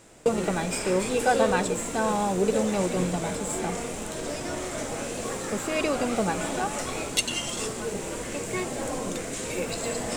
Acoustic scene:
restaurant